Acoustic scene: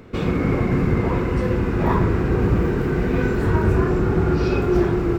subway